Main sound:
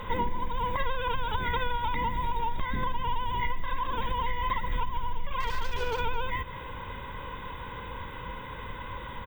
mosquito